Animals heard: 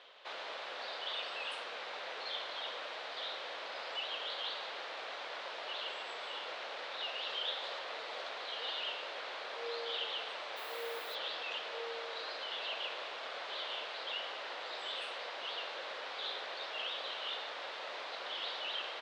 Golden-crowned Kinglet, Mourning Dove, Red-eyed Vireo